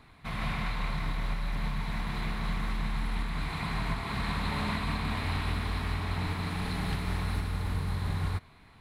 train leaving varde
At the trainstation in Varde, Denmark. Waiting for the train to departure. The train is a CORADIA LINT 41 which has been driving since 2000 in jutland, Denmark.
Recorded with a Sony HI-MD walkman MZ-NH1 minidisc recorder and a pair of binaural microphones. Edited in Audacity 1.3.9.
denmark, trainstation, varde, train